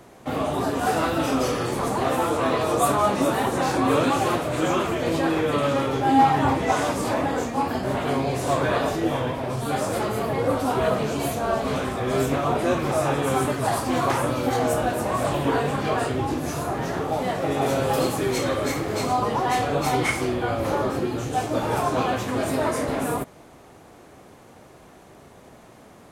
Ambiance Bar People Loop Stereo
Ambiance (loop) of a bar in a city.
Gears: Tascam DR-05
ambiance, atmosphere, background, bar, city, field-recording, loop, people, talking